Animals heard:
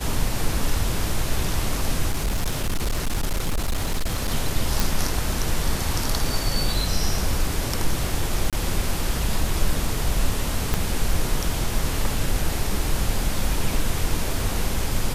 Black-throated Green Warbler